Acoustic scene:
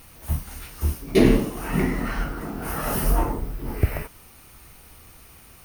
elevator